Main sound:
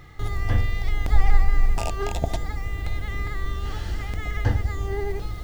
mosquito